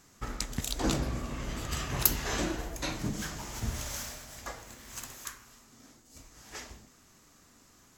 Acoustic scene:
elevator